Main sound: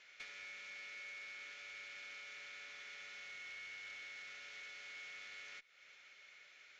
pump